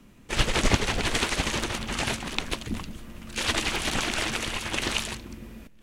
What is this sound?
water shake
water shaking inside a bottle.
bottle, shake, water